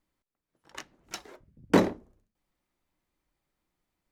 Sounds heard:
slam, door, domestic sounds and home sounds